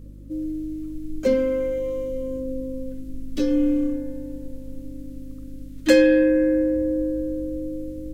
Harp Improvisation Just Take the pieces you need Raw from recording
Plucked, Improvisation, Strings, Ethnic